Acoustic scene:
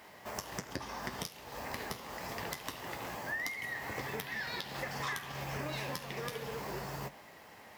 park